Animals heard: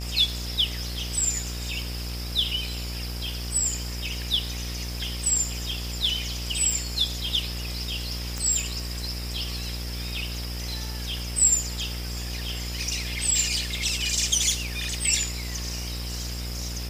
Scarlet-chested Sunbird, Southern Black-Flycatcher, White-browed Sparrow-Weaver